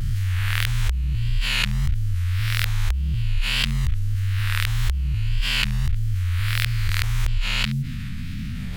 bassline with clicks e c120bpm-06
bassline with clicks e c120bpm
acid, ambient, bass, bassline, bounce, club, dance, dub-step, electro, electronic, glitch-hop, house, loop, rave, seq, sequence, synth, synthline, techno, trance